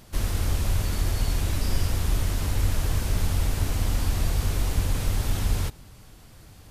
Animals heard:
Black-throated Green Warbler, Ovenbird